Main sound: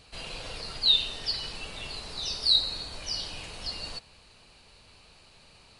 bird chirp